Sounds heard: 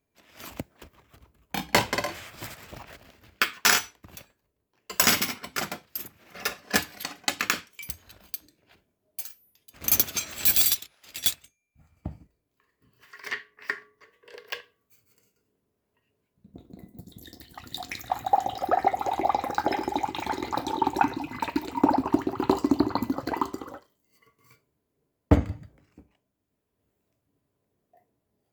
cutlery dishes, running water